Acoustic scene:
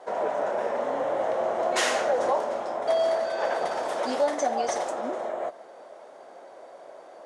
bus